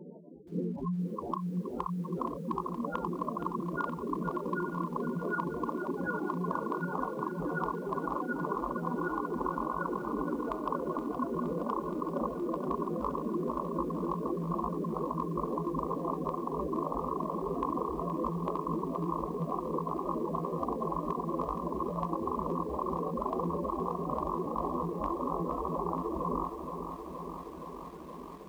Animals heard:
Northern Cardinal